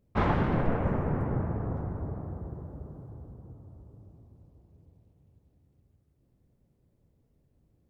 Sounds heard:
boom, explosion